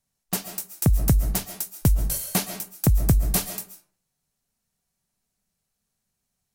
Rock drum loop played on Yamaha electronic drums, edited in audacity